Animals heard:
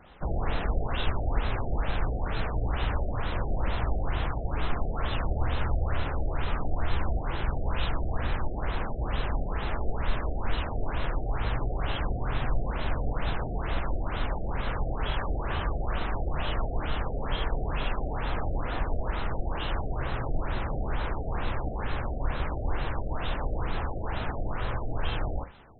Red-eyed Vireo, Scarlet Tanager